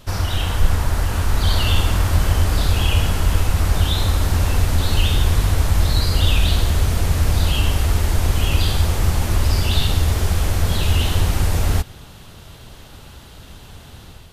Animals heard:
Red-eyed Vireo